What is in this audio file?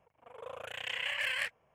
Animal / Cartoon - Cooing, Curr - Parrot
A cartoon parrot-like cooing